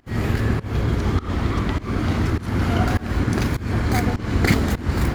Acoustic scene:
park